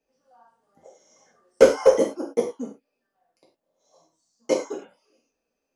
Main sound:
cough